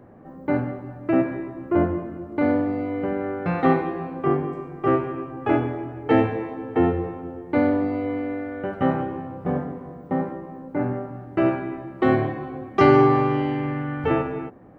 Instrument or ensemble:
solo piano